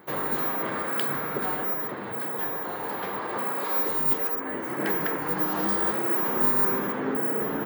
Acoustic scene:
bus